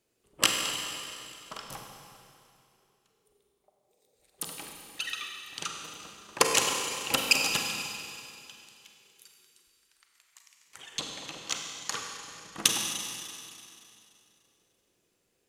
Old Padlock
A medium-duty padlock for my old shed being handled.
door, lock, metal, padlock, rusty, shed